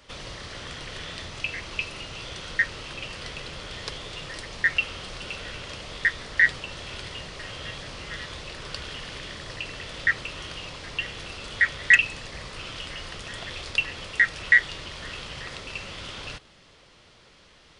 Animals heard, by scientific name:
Boana bischoffi, Sphaenorhynchus surdus